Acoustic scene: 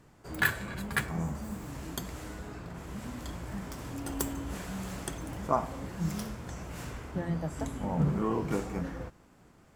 restaurant